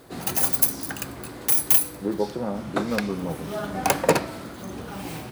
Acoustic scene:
restaurant